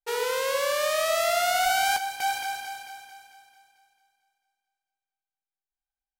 Ideal for making house music
Created with audacity and a bunch of plugins